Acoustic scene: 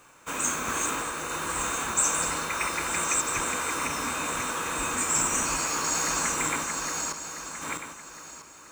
park